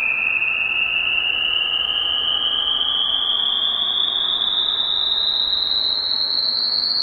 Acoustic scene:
park